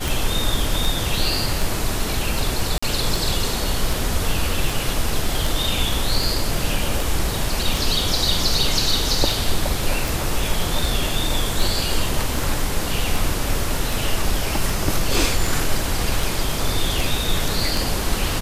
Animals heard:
Black-throated Blue Warbler, Ovenbird, Red-eyed Vireo